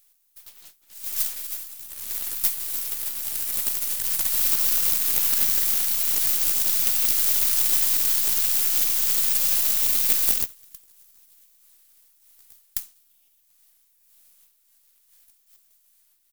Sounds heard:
light switch, running water, toilet flushing